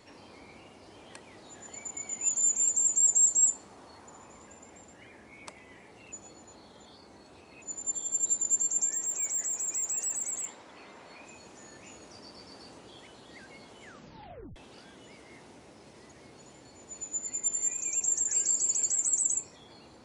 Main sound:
bird chirp